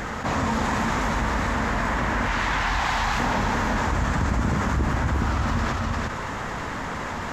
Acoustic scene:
street